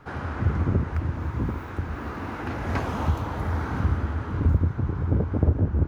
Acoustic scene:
street